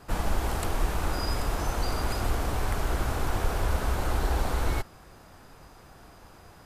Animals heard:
Hermit Thrush, Unknown